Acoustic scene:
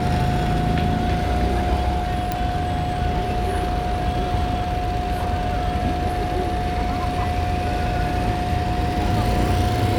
street